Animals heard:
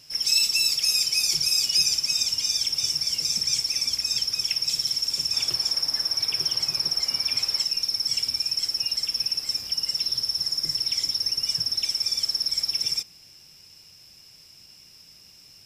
White-rumped Shrike